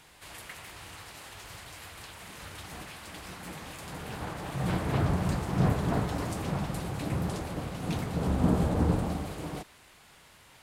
sound of rain and electric storm on Santiago de Chile.